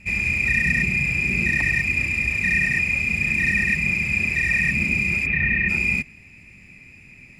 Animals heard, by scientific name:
Oecanthus rileyi